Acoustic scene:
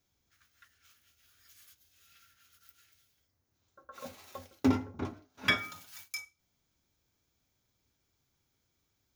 kitchen